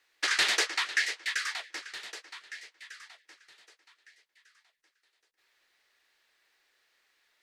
synth sound processed using camel phat and delay
delay, fx, processed